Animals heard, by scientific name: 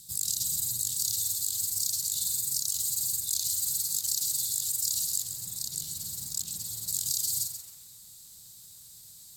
Stauroderus scalaris